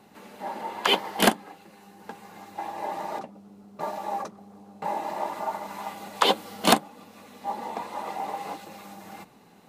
mono recording (iPhone) of a coin counter machine, no coins in.
whir, money